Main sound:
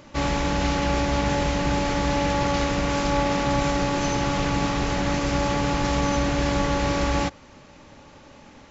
fan